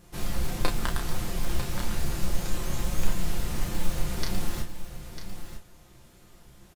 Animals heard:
Black-and-white Warbler